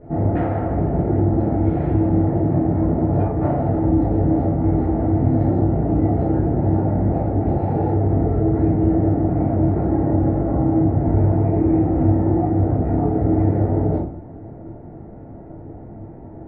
Spire Ambience Industrial
ambience of being inside a large industrial building in the far future
ambience, industrial, science-fiction, space, spaceship